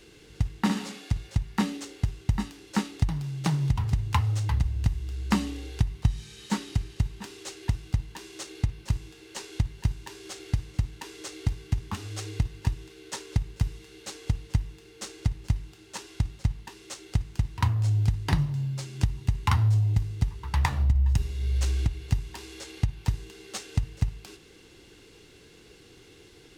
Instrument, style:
drum kit, latin